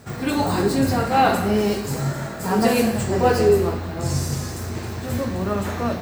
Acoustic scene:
cafe